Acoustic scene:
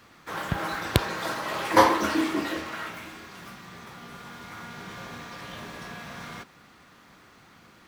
restroom